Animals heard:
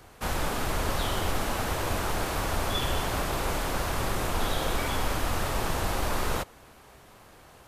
Blue-headed Vireo